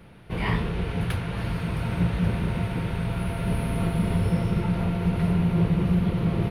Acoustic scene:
subway